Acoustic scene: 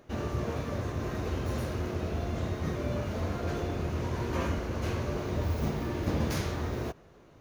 restaurant